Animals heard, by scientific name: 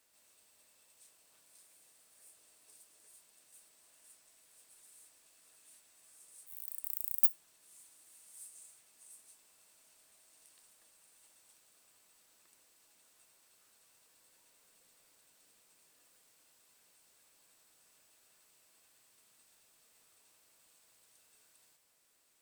Poecilimon nobilis